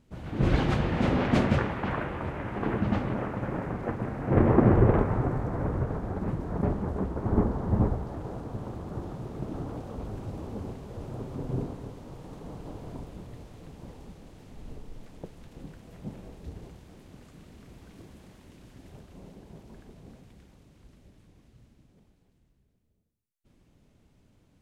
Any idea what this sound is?
Three different close-by lightning strikes with background rain. Recorded with Rode NT4 and RME fireface pre-amp and converter. There is a slight distortion but I think it adds to the dramatic effect. The sound pressure of the close-by strikes took me by surprise. Recorded July 5, Utrecht, Netherlands.